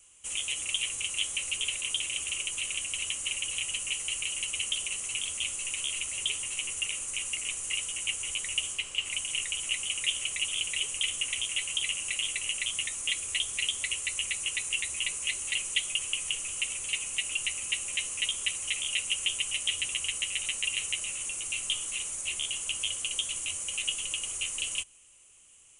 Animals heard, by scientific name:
Sphaenorhynchus surdus